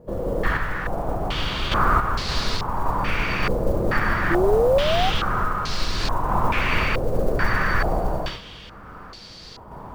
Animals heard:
Black-throated Green Warbler, Blackburnian Warbler, Dark-eyed Junco